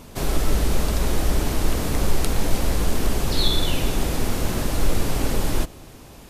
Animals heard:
Blue-headed Vireo